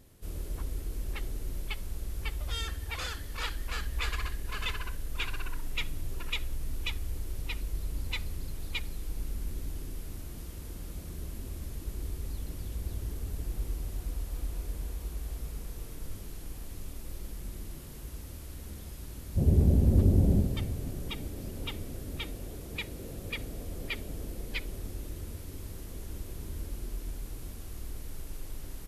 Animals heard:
Erckel's Francolin, Eurasian Skylark